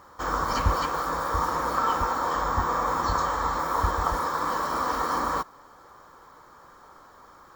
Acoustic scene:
park